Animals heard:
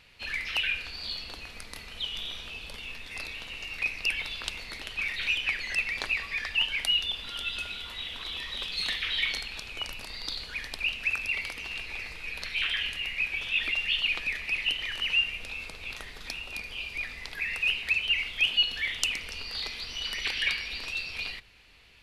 Hawaii Amakihi, Iiwi, Omao, Red-billed Leiothrix